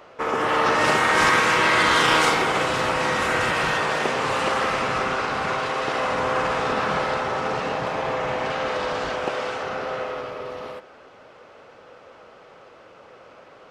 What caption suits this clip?
snowmobiles group pull away2
snowmobiles group pull away